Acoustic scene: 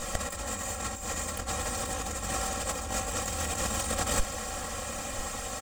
street